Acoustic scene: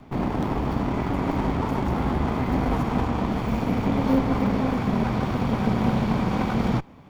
subway station